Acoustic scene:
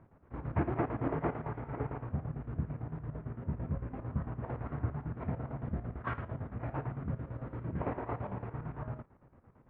cafe